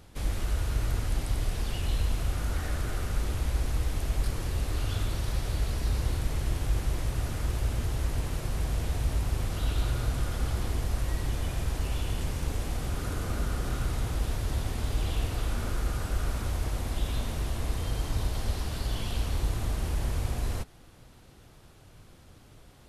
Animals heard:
Red-eyed Vireo, unidentified bird